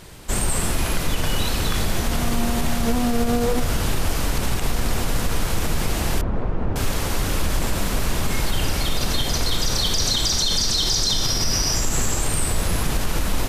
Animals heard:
Blackburnian Warbler, Ovenbird, Swainson's Thrush